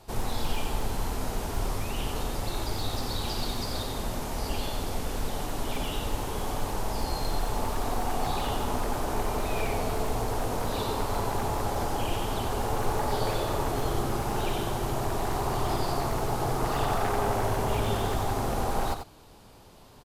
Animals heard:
Great Crested Flycatcher, Ovenbird, Red-eyed Vireo